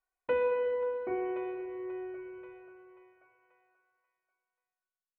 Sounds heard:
piano, keyboard (musical), musical instrument, music